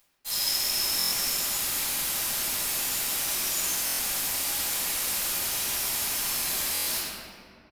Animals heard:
Brown Creeper, Winter Wren